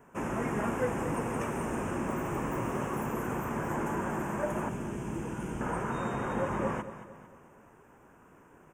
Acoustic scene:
street